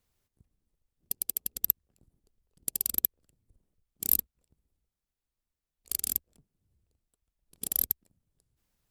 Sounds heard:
ratchet and pawl, mechanisms